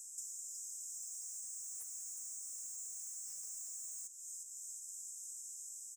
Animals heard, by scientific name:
Poecilimon hoelzeli